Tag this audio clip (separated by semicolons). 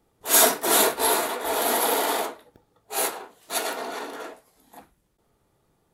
metal; metallic; windows; curtain-rail; slide; scratch; old; curtains